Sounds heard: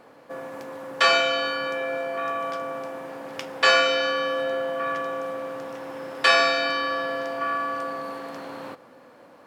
church bell, bell